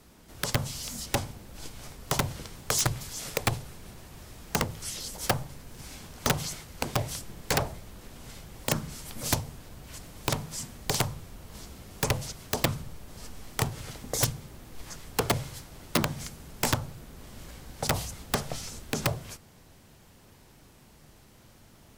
ceramic 10b startassneakers shuffle tap threshold
Shuffling on ceramic tiles: low sneakers. Recorded with a ZOOM H2 in a bathroom of a house, normalized with Audacity.
footsteps, steps